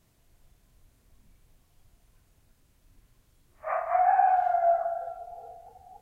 Coyote from the window 2 ampl
Early one cold December morning, this coyote woke me. This recording is the second taken, and was recorded from indoors, listening out the window. Amplified and edited for noise in Audacity.